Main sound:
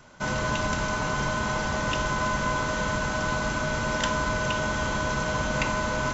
pump